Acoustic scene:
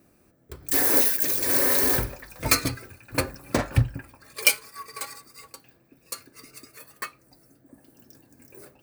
kitchen